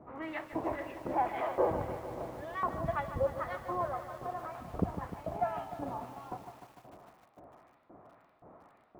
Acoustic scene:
residential area